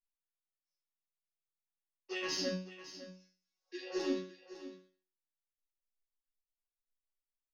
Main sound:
throat clearing